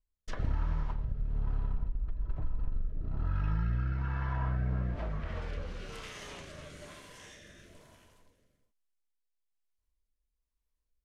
Car Engine Starting.
starting, start, car, motor, engine, ignition, vehicle, drive, automobile